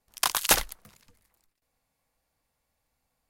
Crunching, Wooden Fence, B
Raw audio of crunching wooden fence panels. Sounds remarkably like cracking bones.
An example of how you might credit is by putting this in the description/credits:
And for similar sounds, do please check out the full library I created or my SFX store.
The sound was recorded using a "H1 Zoom V2 recorder" on 21st July 2016.
crunch, crunching, fence, fences, panel, wood, wooden